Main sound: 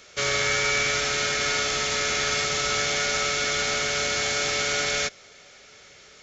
pump